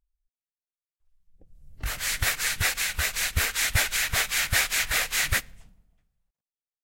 brushing carpet
cleaning, house, housework